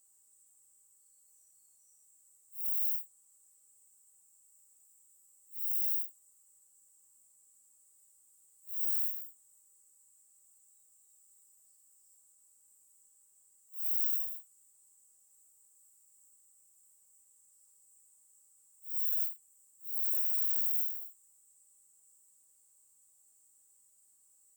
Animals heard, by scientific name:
Platycleis affinis